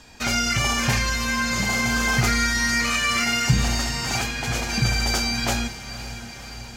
Pipes and drums playing outside a church after a funeral. No editing whatsoever. You can hear a few voices talking here and there and a little wind noise at one point, but overall it came out nice considering I recorded this on MY PHONE.
funeral, field, Bagpipes, recording